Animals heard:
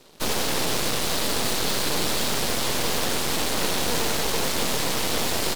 Yellow-rumped Warbler